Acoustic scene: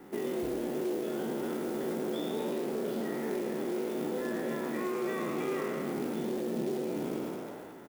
park